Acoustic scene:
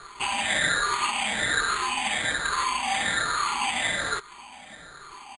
crowded indoor